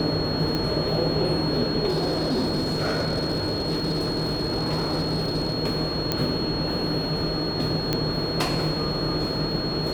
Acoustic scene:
subway station